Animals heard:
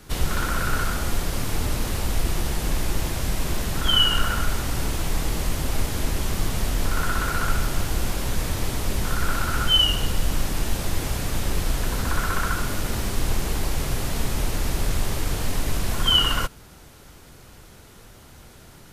Downy Woodpecker, Hermit Thrush